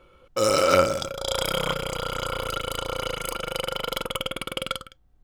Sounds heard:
burping and eructation